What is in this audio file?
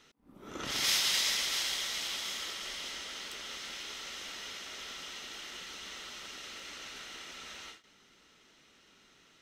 Steam iron producing steam sound